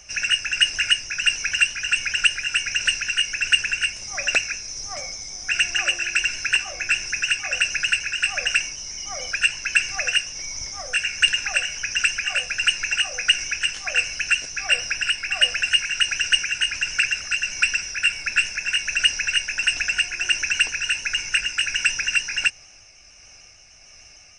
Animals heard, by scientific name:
Leptodactylus podicipinus, Physalaemus cuvieri